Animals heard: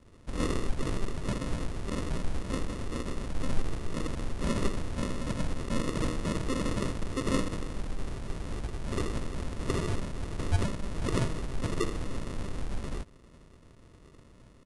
American Crow, American Robin, Black-throated Green Warbler, Chimney Swift